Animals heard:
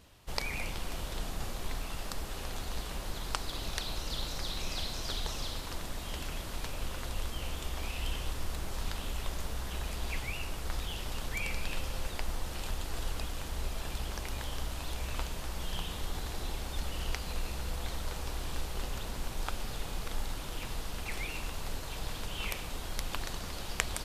Ovenbird, Scarlet Tanager